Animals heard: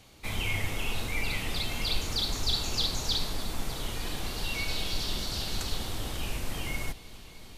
Ovenbird, Rose-breasted Grosbeak